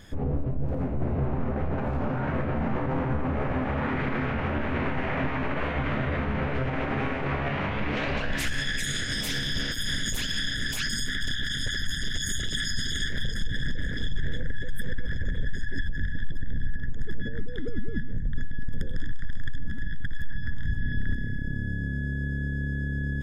Fx Glitch 1